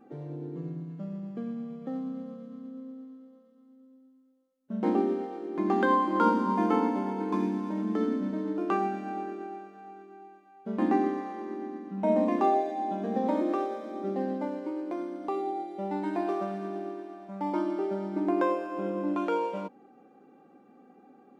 Elf Harp
A chill elf tabern song.
Recorded with my keyboard on LMMS.
harp, elfic, lounge, chill, myth, chilled, heaven, tabern, elf, mythological